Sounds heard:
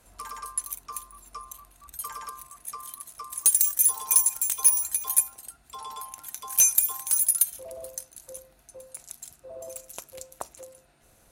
keychain, phone ringing